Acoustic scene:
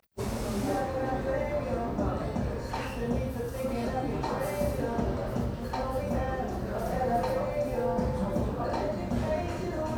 cafe